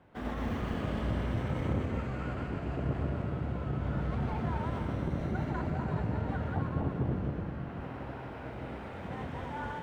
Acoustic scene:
street